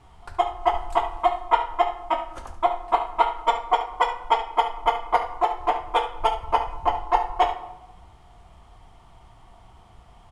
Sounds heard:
chicken and rooster, fowl, livestock and farm animals and working animals, animal